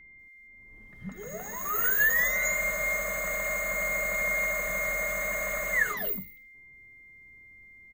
Electric skateboard
machine, skateboard